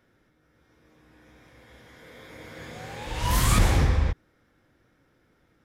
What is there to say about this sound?
Scary Hits & Risers 001
scary, riser, sounddesign, freaky, soundeffect, effect, hollywood, hit, movie, fx, sound, cluster